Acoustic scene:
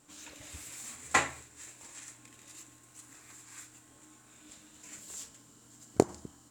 restroom